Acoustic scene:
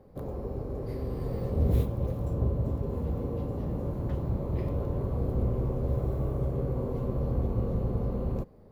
bus